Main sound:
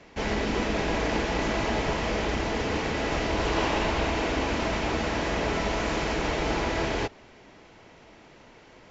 fan